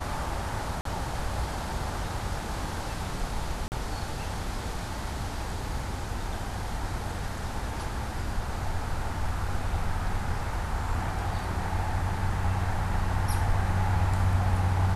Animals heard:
unidentified bird